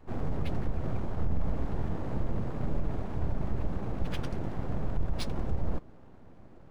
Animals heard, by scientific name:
Caedicia simplex